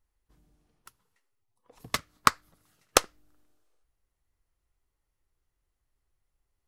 Opening a small metal box 1
Opening a small plastic box.
{"fr":"Ouvrir une petite boîte en plastique 1","desc":"Ouverture d'une petite boîte en plastique.","tags":"ouvrir ouverture plastique boite manipuler fermer"}
box, close, manipulation, open, opening, small